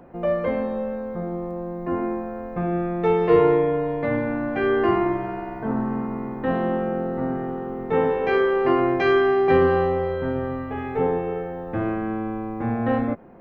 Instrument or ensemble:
solo piano